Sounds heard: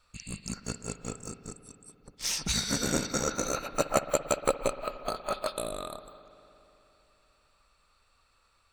laughter, human voice